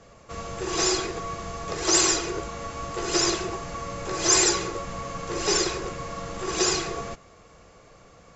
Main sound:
slide rail